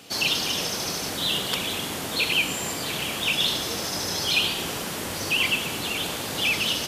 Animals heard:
Dark-eyed Junco, Red-eyed Vireo